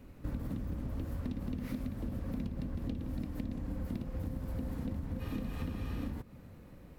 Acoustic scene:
bus